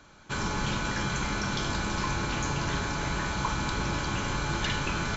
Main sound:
pump